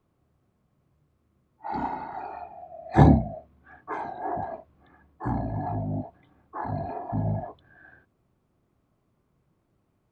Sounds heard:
growling, animal